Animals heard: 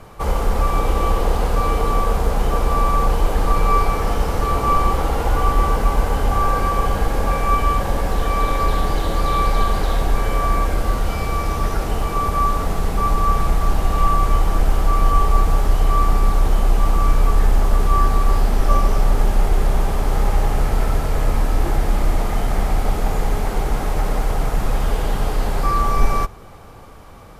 Northern Parula, Ovenbird